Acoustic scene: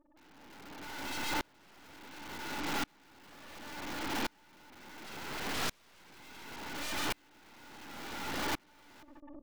cafe